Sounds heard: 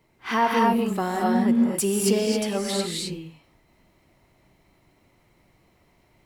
female speech and woman speaking, speech, human voice